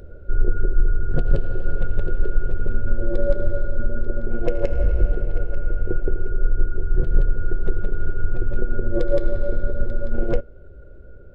a suspended texture with some rhythmical elements